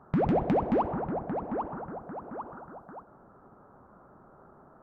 sonokids-omni 17
abstract, analog, analogue, beep, bleep, bubble, cartoon, comedy, electro, electronic, filter, fun, funny, fx, game, happy-new-ears, liquid, lol, moog, ridicule, sonokids-omni, sound-effect, soundesign, synth, synthesizer, toy